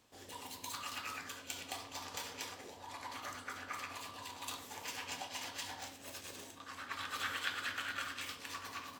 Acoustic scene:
restroom